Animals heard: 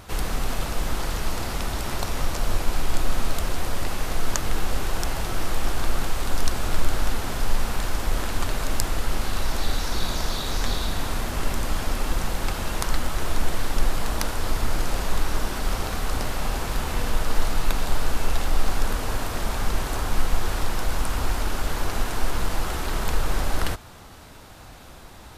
Ovenbird